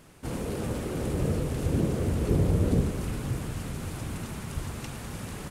Rain Thunder From Window 01
Recorded with a Zoom H4n onboard microphones, spur of the moment kind of thing. No checking for an optimal recording position, or levels. I just switched it on, opened the window fully and started recording. The batteries were running on empty so I quickly caught as much as I could.